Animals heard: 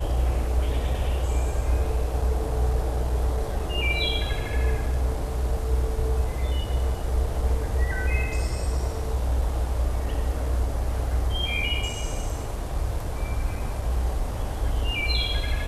Wood Thrush